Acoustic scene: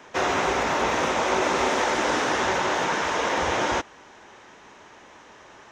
subway station